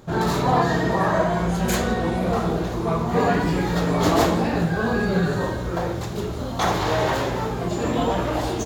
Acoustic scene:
restaurant